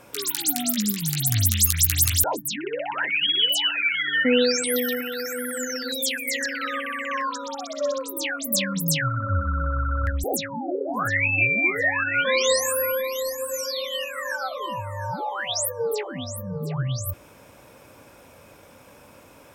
microKorg and Garageband VST.
birdsong, jungle, synthetic-atmospheres